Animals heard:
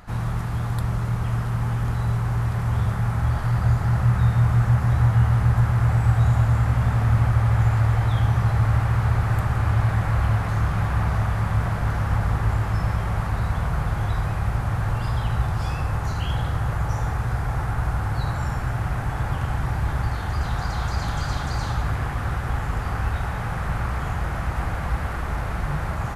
Gray Catbird, Ovenbird